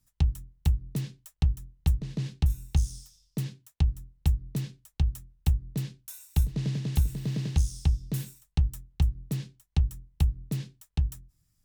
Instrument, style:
drum kit, rock